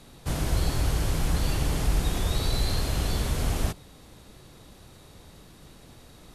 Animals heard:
American Goldfinch, Eastern Wood-Pewee